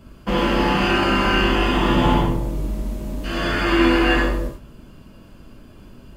ofiice construction
Rumble in the ofiice. Construction works behind the wall.
Recorded at 2012-11-02.
AB-stereo
clastter, construction, growl, ofiice